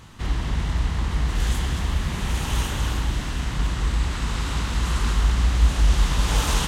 Loud traffic on wet 6-lane street, cars are starting and stopping when lights turn red/green
Lots of cars are passing the microphone from side to side on a wet 6 lane street. with nearby traffic lights turn red or green they start or stop.
Recorded with a ~30cm AB pair of Neumann KM183 Microphones on a Zoom H4.
fast, road, city, passing, cars, traffic, rain, streetlights, street, hamburg, horns, loud, wet